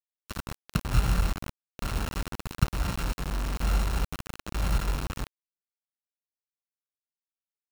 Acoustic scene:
residential area